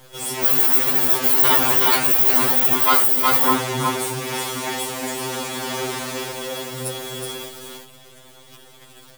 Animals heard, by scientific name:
Eupholidoptera smyrnensis